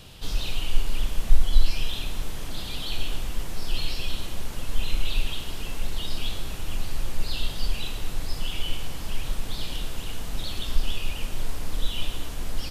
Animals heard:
Ovenbird, Red-eyed Vireo